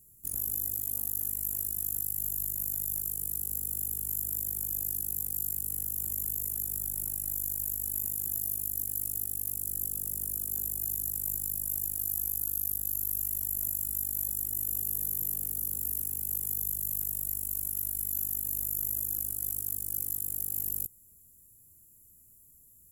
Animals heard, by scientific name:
Bradyporus oniscus